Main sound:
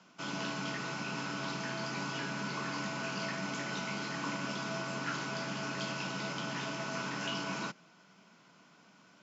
pump